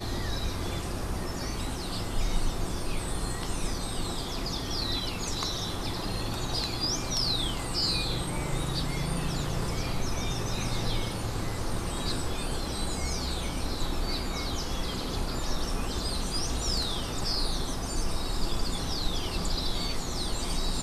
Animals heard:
Rufous-collared Sparrow